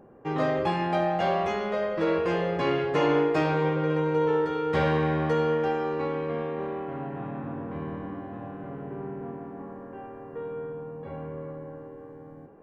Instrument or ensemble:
solo piano